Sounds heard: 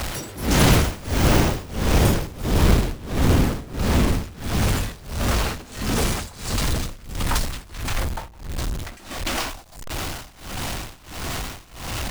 boom, explosion